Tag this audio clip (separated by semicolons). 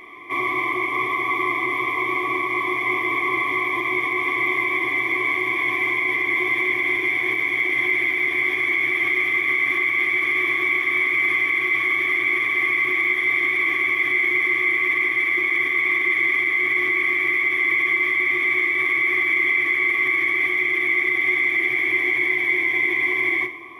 aliens; drone; extraterrestrial; falling; freeze; metro; outer-space; sci-fi; space; ufo